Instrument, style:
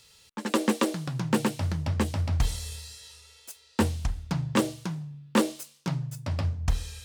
drum kit, rock